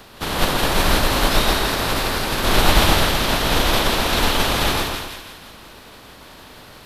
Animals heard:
Hawaii Amakihi, House Finch